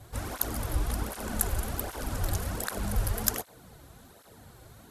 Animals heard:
Downy Woodpecker